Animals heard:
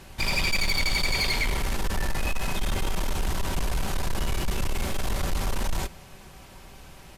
American Robin, Hermit Thrush